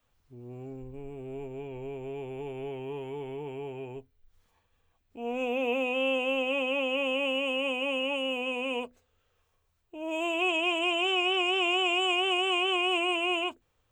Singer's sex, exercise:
male, long tones